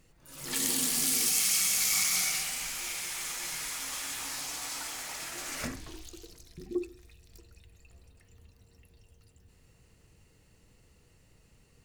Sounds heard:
sink (filling or washing), water tap and faucet, domestic sounds and home sounds